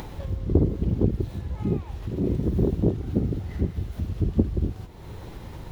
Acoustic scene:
residential area